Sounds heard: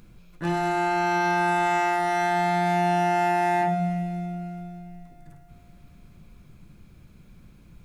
bowed string instrument, musical instrument, music